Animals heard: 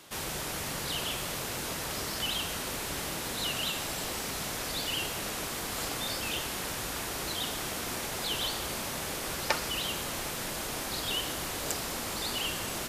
Red-eyed Vireo